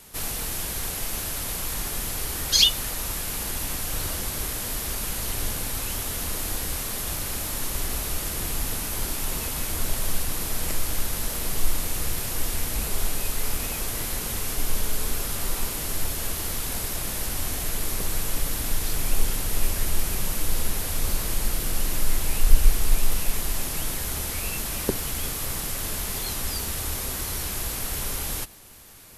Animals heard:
Eurasian Skylark, Hawaii Amakihi